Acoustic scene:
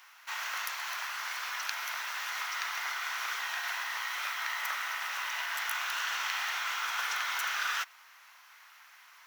residential area